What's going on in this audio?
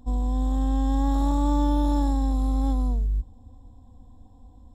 old navy glory
glory, navy, old